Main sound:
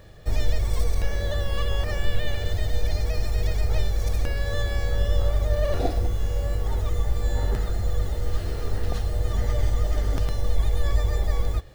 mosquito